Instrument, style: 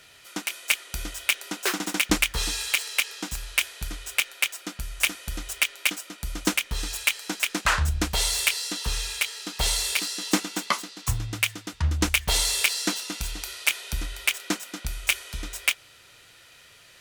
drum kit, latin